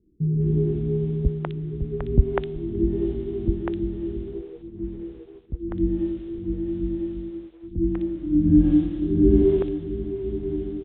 Common Disorder
Sine waves generated with a 3x OSC.
Re-recorded on a higher volume.
Fx: echo and ASIO driver bugs.
disorder, dark, black, sub, cavernous, odds, field, ambient, common, cavern, recording, bass, osc, fx